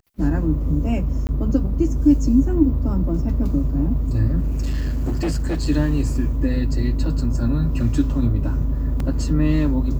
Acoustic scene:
car